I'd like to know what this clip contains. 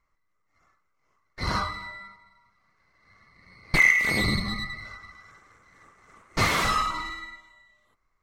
Heavy Steel Pipe 01 Terror Strike
The file name itself is labeled with the preset I used.
Original Clip > Trash 2.